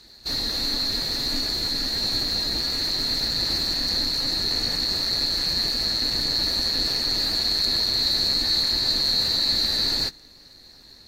Jet interior ambience JPN
Interior of a jet - wind sound from ventilation in cabin.
interior, jet, ventilation, wind